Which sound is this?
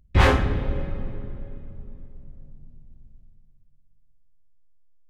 Cinematic Hit 1
A lot of effort and time goes into making these sounds.
An orchestral hit you might hear in a television show, movie, radio play, etc. I personally imagine hearing this when a vengeful hero lands a heavy blow on their sworn enemy.
Produced with Ableton.
orchestral-hit, cinematic-drama, brass-hit, orchestral-stab, dramatic-stab, timpani-hit, dramatic-hit, foley, one-chord-hit, foley-sound, dramatic-moment, shocking-moment, cinema, cinematic-hit, movie-sting, movie-hit, epic-moment, orchestral, megapint, effects, drum-hit, epic-sting, strings-hit